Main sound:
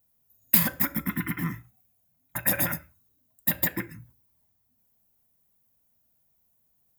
throat clearing